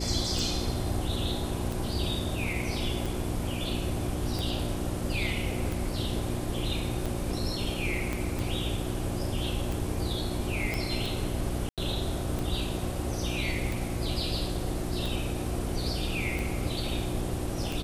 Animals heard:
Ovenbird, Red-eyed Vireo, Veery